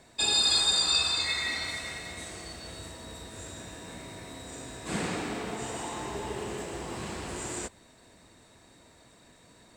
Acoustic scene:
subway station